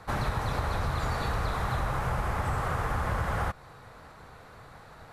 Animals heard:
Northern Cardinal